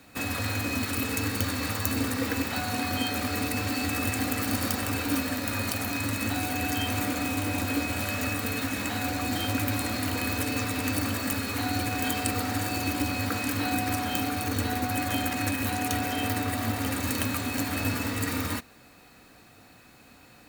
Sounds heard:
bell ringing, running water, vacuum cleaner